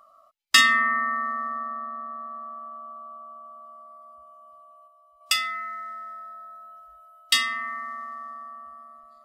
metal impact, echo
Metal echo sound which i created just by hitting cauldron with metal spoon. Recorded on Blue Yeti.
hit, metal, echo, homemade, impact